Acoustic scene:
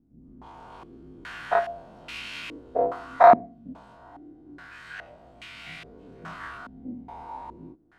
restroom